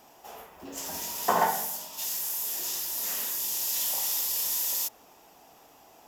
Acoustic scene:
restroom